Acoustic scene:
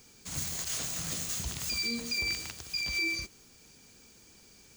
elevator